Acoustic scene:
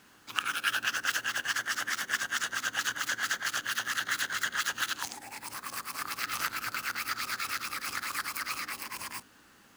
restroom